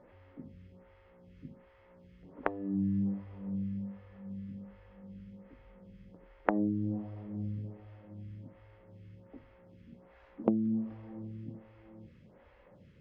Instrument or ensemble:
electric guitar